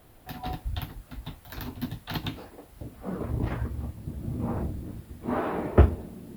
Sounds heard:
keyboard typing, wardrobe drawer open close